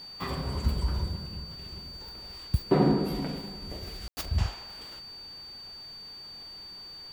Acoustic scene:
elevator